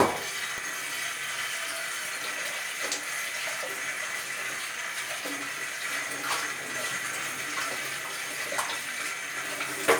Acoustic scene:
kitchen